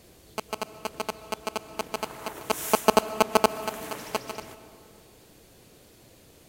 20060425.cellphone.interference
characteristic interference caused by a cell phone near the mic / tipica interferencia de telefono movil cerca de un microfono
cell-phone, interference